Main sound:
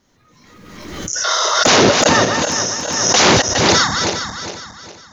cough